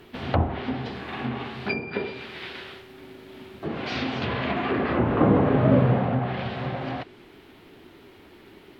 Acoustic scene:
elevator